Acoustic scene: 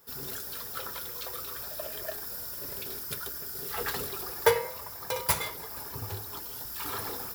kitchen